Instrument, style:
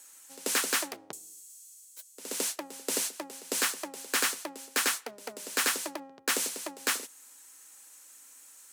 drum kit, soul